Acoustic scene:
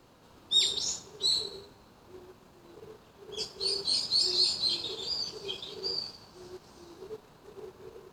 park